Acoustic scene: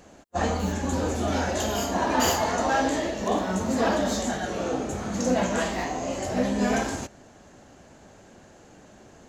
restaurant